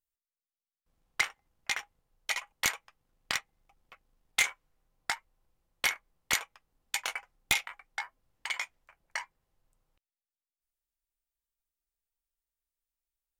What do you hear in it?
Ceramic mugs being clinked together. Useful for those moments of "cheers!" Also probably useful for general mug handling noises if someone is carrying multiple empty mugs with one hand.
cheers, clink, mug, mugs